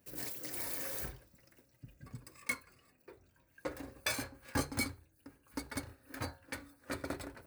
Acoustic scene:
kitchen